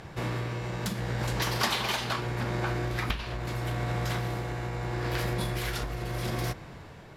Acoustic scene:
kitchen